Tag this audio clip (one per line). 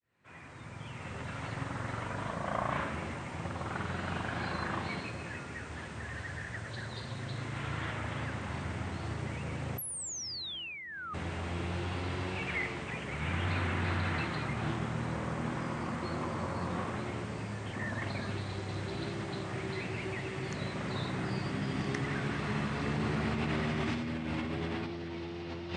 nature
offroad